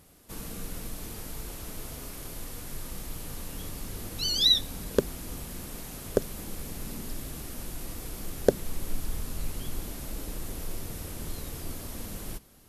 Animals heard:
Hawaii Amakihi, House Finch